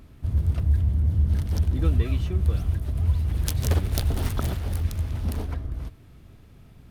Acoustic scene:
car